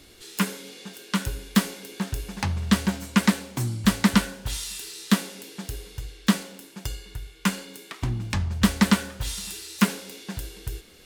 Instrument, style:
drum kit, neworleans